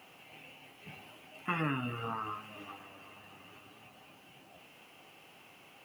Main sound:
sigh